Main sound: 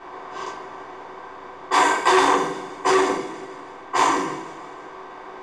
throat clearing